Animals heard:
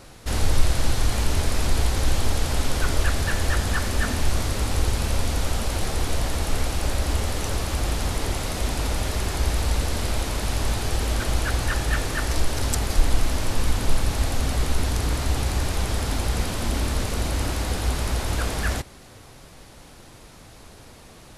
American Robin